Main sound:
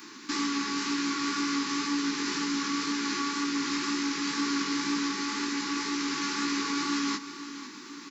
fan